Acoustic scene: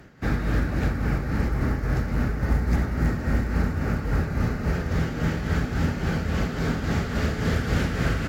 street